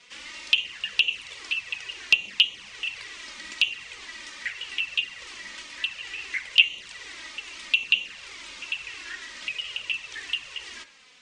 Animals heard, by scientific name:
Boana bischoffi, Sphaenorhynchus surdus